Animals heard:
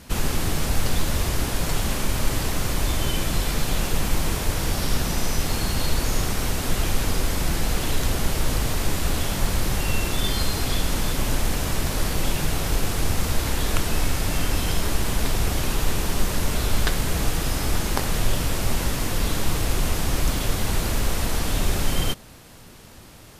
Black-throated Green Warbler, Hermit Thrush